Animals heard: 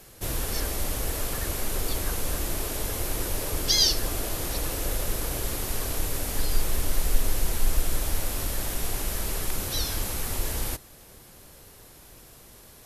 Hawaii Amakihi